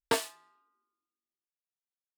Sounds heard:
snare drum, drum, percussion, musical instrument, music